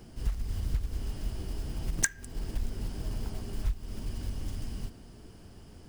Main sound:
drip